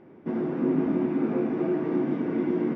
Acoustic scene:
subway